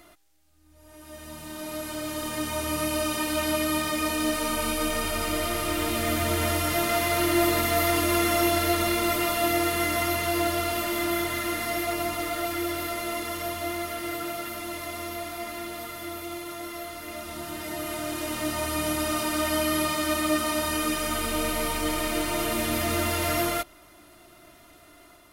Melodie Anfang 2
Melodie voice synth space sadness
Melody, venus, mekur